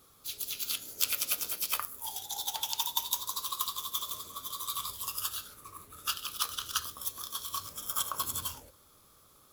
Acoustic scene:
restroom